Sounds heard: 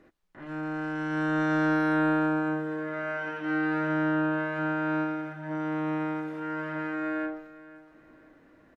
bowed string instrument, musical instrument, music